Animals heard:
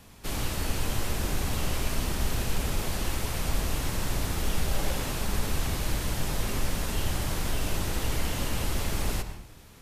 Red-eyed Vireo